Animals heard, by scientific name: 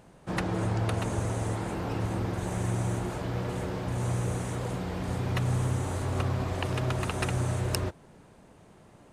Atrapsalta corticina